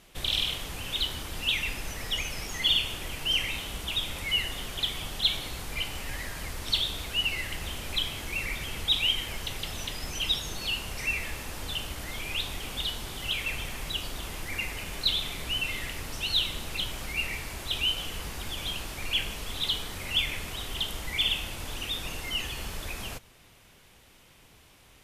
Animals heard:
American Robin, Black-headed Grosbeak, Hermit Warbler